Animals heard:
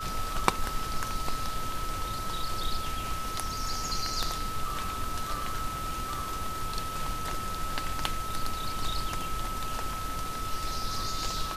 American Crow, Chestnut-sided Warbler, Mourning Warbler